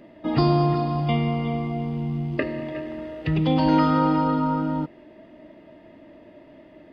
chordal meandering 9
chords improvised on guitar